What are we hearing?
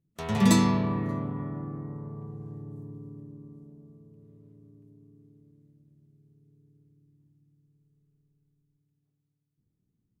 Flamenco Open Strings 2
Flamenco guitarist plays the open strings.
strings, chord, stereo, acoustic-guitar, instrument, nylon-strings, open-strings, flamenco